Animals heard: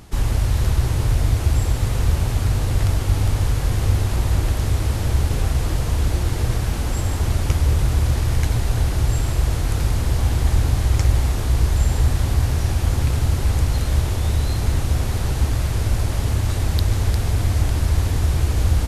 Eastern Wood-Pewee